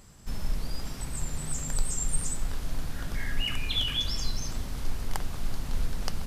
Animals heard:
Black-throated Green Warbler, Blackburnian Warbler, Swainson's Thrush